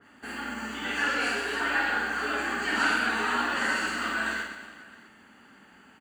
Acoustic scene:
crowded indoor